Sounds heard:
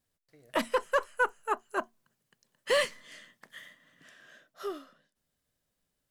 giggle, laughter, human voice